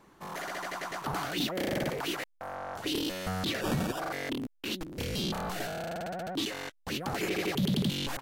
A nother hardcore loop.
If i had to give it a girls name i would pick,
.... Lacy
breakcore, dancefloor, devastation, skinny